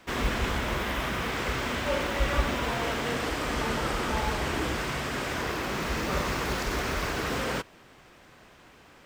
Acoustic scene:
park